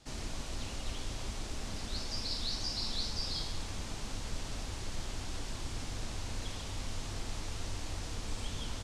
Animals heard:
Blue-headed Vireo, Common Yellowthroat